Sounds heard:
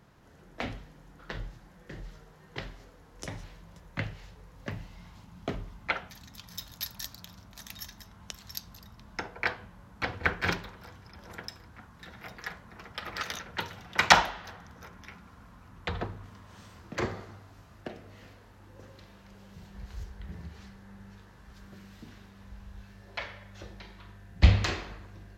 door open close, footsteps, keychain